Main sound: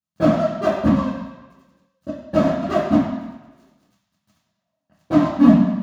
cough